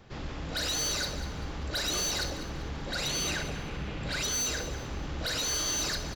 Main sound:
slide rail